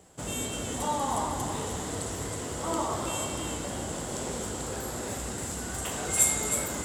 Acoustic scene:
subway station